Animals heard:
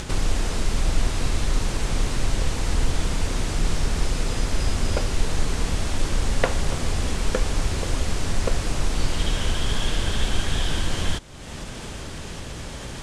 Black-throated Green Warbler, Red Squirrel